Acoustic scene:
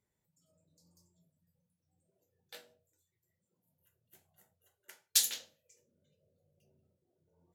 restroom